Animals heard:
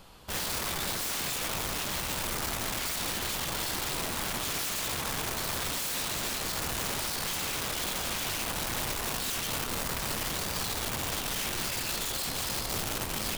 Black-and-white Warbler, Blue-headed Vireo, Eastern Wood pewee, Hermit Thrush, Red-eyed Vireo